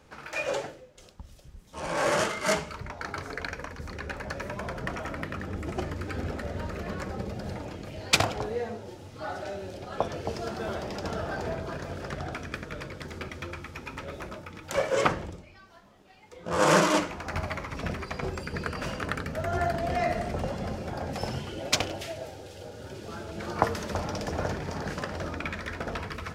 Hospital Sliding Door Open & Close with general ambiance v2
Recording of Hospital Sliding Door with general ambiance.
Recorded with Rode NTG 2 mic, recorder used Zoom h6
close, closing, creak, door, doors, hospital, open, opening, sliding-door, squeak, squeaky, wooden